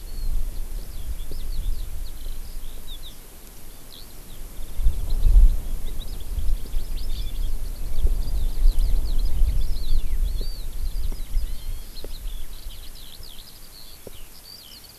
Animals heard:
Eurasian Skylark